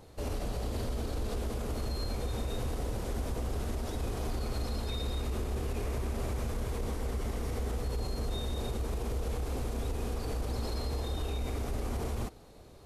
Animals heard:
Black-capped Chickadee